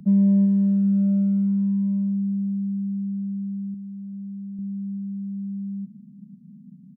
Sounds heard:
bass guitar, guitar, plucked string instrument, musical instrument, music